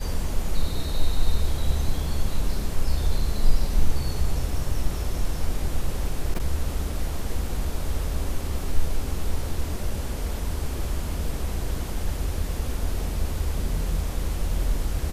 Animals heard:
Winter Wren